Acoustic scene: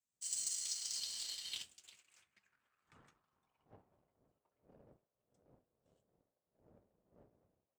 kitchen